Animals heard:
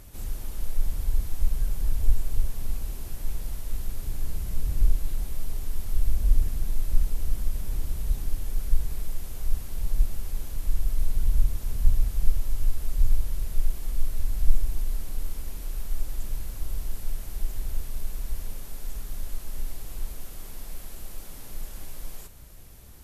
White-crowned Sparrow